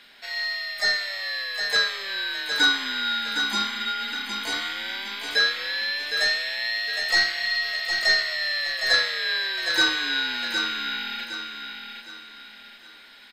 old toy piano
strumming the strings of a fender strat above the nut, then some of the usual digital tinkering. sounds like someone banging the keys on one of those old toy mini-pianos.
antique, guitar, ghost, piano, vintage, creepy, old